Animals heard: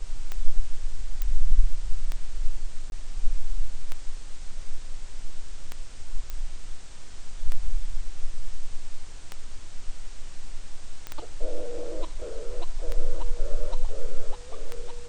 Hawaiian Petrel